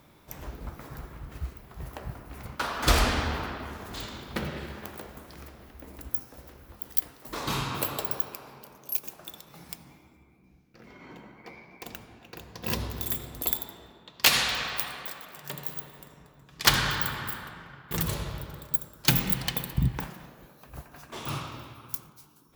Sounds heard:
door open close, footsteps, keyboard typing, keychain